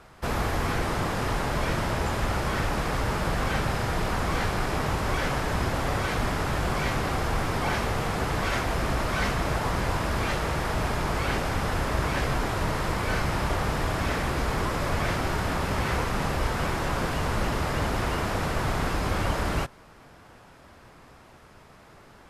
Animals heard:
Bronze-winged Parrot